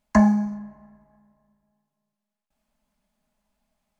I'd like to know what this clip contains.
Metal Timbale 025
god, timbale, pack, home, drum, record, kit, trash